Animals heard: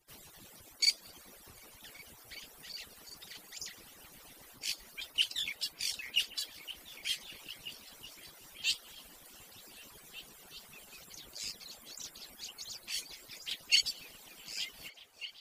Fork-tailed Drongo, White-browed Sparrow-Weaver